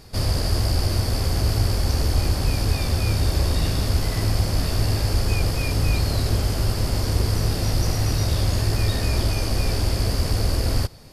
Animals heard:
Blue Jay, Song Sparrow